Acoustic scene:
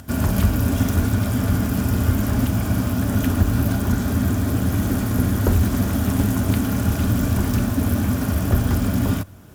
kitchen